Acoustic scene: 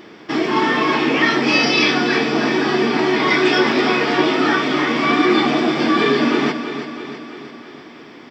park